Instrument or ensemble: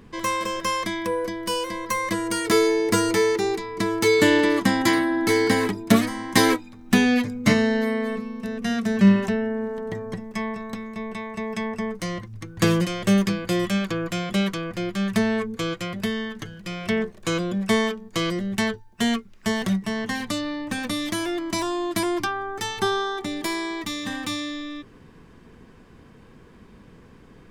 acoustic guitar